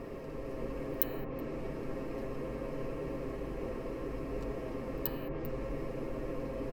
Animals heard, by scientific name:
Isophya obtusa